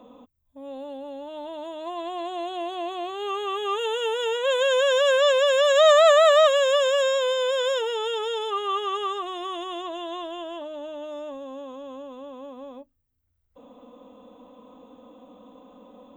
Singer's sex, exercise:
female, scales